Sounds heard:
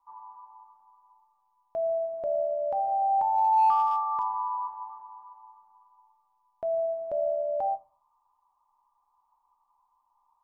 alarm